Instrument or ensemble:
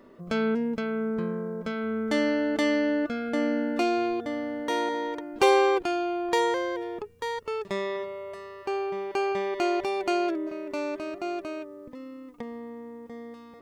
acoustic guitar